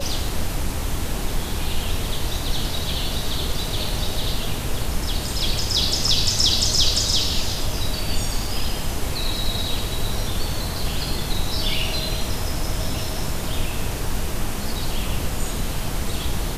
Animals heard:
Ovenbird, Red-eyed Vireo, Winter Wren